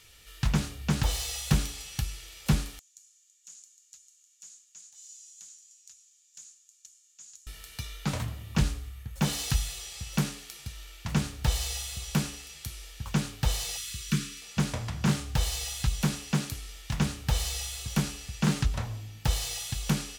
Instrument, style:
drum kit, jazz